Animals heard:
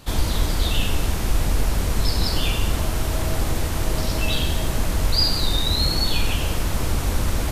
Eastern Wood pewee, Ovenbird, Red-eyed Vireo